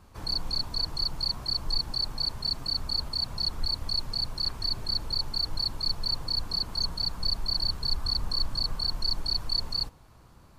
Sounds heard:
cricket, insect, wild animals, animal